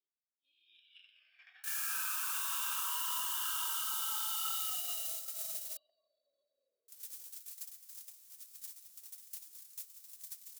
me screaming into my mic, very creepy. not tampered with at all.
ghost, horror, scary, death